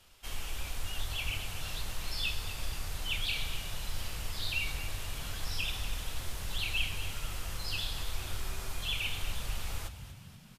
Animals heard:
Hermit Thrush, Red-eyed Vireo